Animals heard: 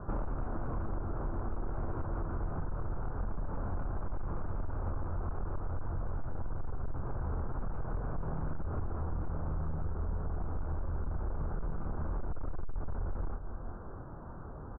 Red-eyed Vireo